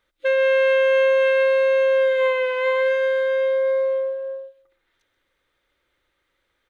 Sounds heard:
wind instrument and woodwind instrument, musical instrument, music